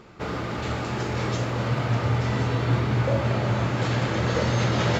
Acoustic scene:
elevator